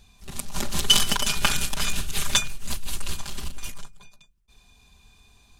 emptying snack bag
Serving a snack, Recorded w/ m-audio NOVA condenser microphone.